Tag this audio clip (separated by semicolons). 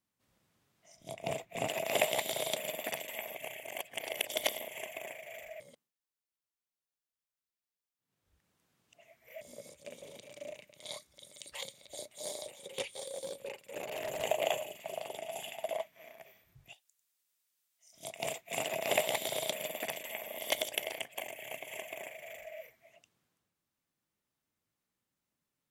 horror; voice; Zombie